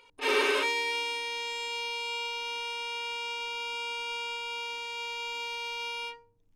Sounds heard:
bowed string instrument, musical instrument, music